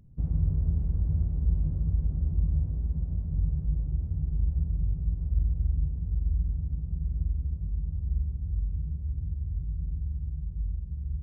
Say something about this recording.
Atomic Bomb 2
Really looong 'atomic bomb' type sound
subs, Rumbleb, Atomic, Bomb, drum, Explosion, lowend